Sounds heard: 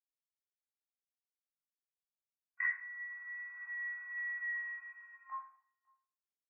wind instrument and woodwind instrument, musical instrument, music